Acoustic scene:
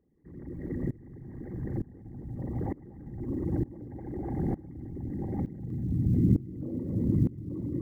subway